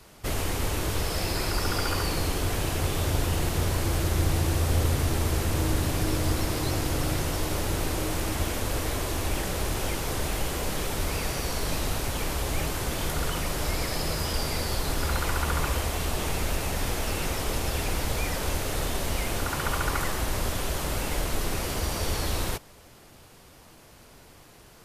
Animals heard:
American Robin, Common Raven, Hermit Warbler, Orange-crowned Warbler